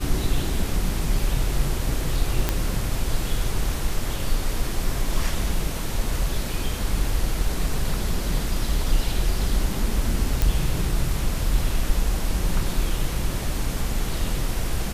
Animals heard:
Ovenbird, Red-eyed Vireo